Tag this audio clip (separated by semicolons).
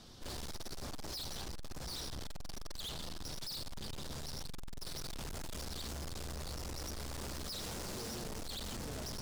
ambiance; ambient; bird; countryside; field-recording; forest; nature; village